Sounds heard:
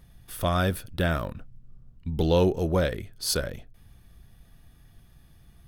male speech and man speaking, speech, human voice